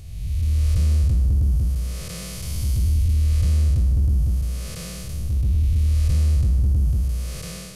oldskoolish 90bpm
90 bpm oldskoolish hiphop beat, nice and fat with a flat baseline, done by me around 2001.
breakbeat, 90bpm, hiphop, old-skool, fat, loop, hard